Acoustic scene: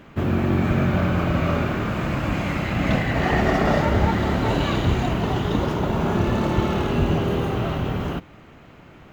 residential area